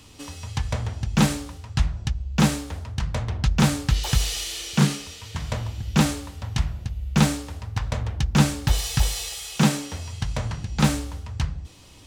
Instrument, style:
drum kit, rock